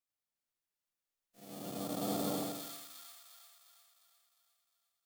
Electric Arc
Is a typical electric sound that you hear if a high voltage spark is created.
Created with "pure data" (with my own patch which bases on Pulsar Synthesis) and recorded with Audacity.
arc, electric, electric-arc, high-voltage, ladder-sound, sparks